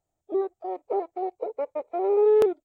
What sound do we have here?
I dont'n know what it can be, maybe monster of little dino?
cheep, dino, dinosaur, female, monster, squawk